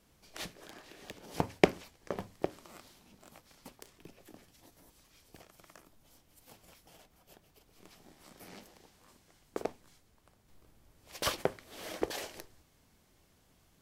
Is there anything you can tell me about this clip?
lino 14d lightshoes onoff
Putting light shoes on/off on linoleum. Recorded with a ZOOM H2 in a basement of a house, normalized with Audacity.
steps, footsteps, step, footstep